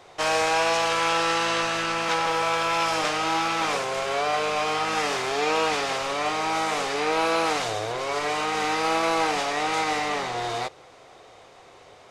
Brushcutter in action
As I walked through the woods, I heard a brushcutter, and when I got closer I recorded some of the sound.
Equipment used
Recorder Zoom H4n pro
Microphone Sennheiser shotgun MKE 600
Triton Audio FetHead(no phantom thru)
Rycote Classic-softie windscreen
Wavelab
brush, brushcutter, brush-saw, bensin, string-trimmer, graas, forestry, machine, string, saw, busch-wood, forest-machine